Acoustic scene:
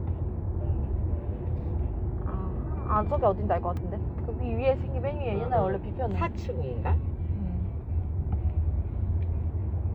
car